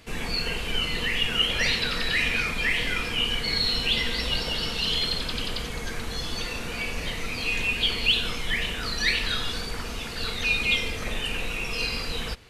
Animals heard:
Apapane, Hawaii Amakihi, Northern Cardinal